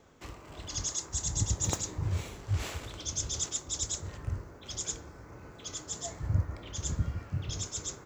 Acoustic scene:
park